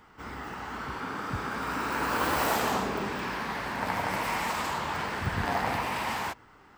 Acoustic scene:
street